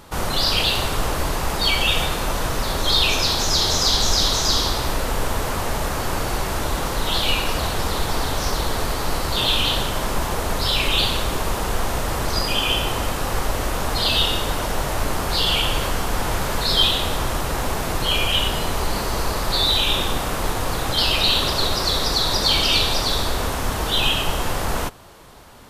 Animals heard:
Ovenbird, Red-eyed Vireo